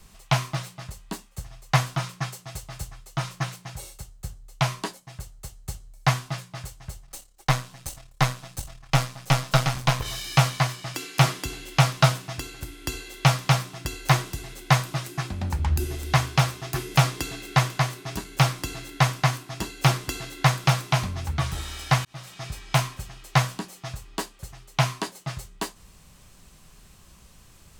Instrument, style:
drum kit, latin